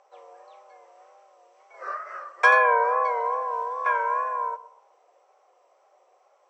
Handcrafted bells make beautiful sounds.